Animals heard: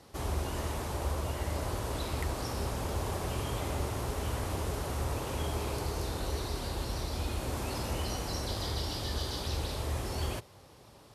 Gray Catbird, Northern Waterthrush